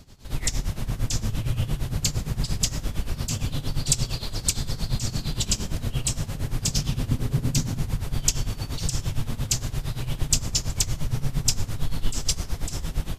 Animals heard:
Ovenbird, Red-eyed Vireo